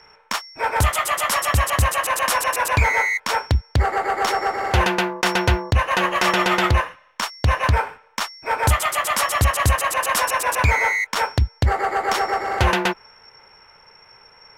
Dog Melody (funny loop)
Dog barking melody with drums.
I did this with a midi sequencer application.
Tempo: 122 bpm
I hope you will enjoy it!
barking, drums, funny, silly, sound-effects